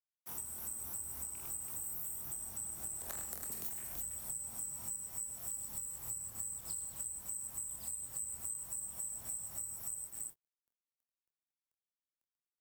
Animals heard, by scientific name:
Allonemobius fasciatus